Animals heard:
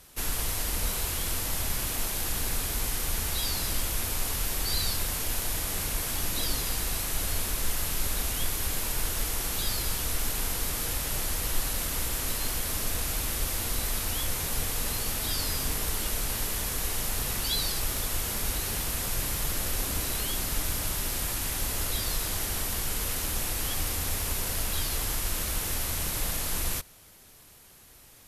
Hawaii Amakihi